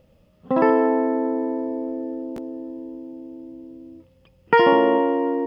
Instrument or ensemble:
electric guitar